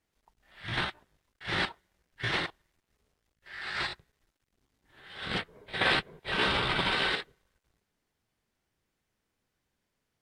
a dragon or monster -smelling
smelling, Dragon, wheeze